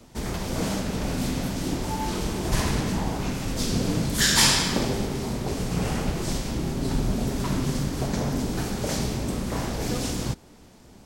crowd int medium gallery steps echo wash murmur from above2 no babies Montreal, Canada
Canada, murmur, crowd, int, wash, medium, echo, steps, gallery, Montreal